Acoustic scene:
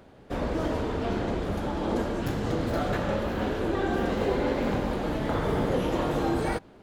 crowded indoor